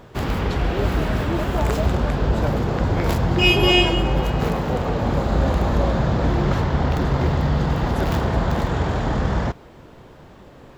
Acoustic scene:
street